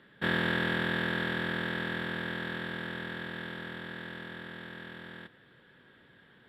fdbck50xf49delay24ms
A 24 ms delay effect with strong feedback and applied to the sound of snapping ones fingers once.
cross, feedback, echo, synthetic, delay